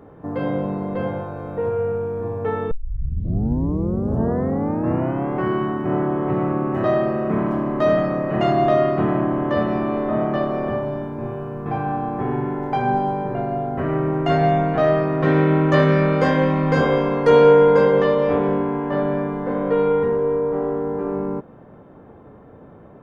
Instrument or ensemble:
solo piano